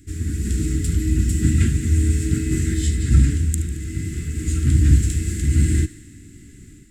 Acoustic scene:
subway